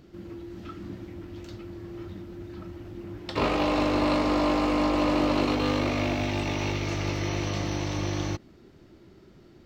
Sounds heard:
coffee machine